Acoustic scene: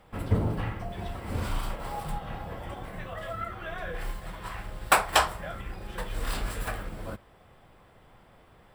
elevator